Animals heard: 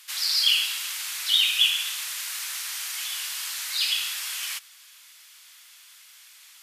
Red-eyed Vireo